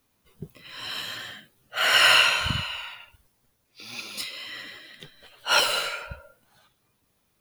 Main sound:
sigh